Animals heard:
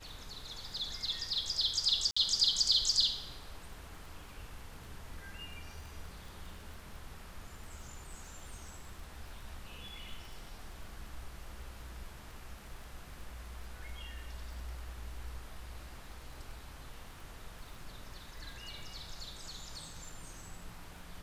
Blackburnian Warbler, Ovenbird, Red-eyed Vireo, Wood Thrush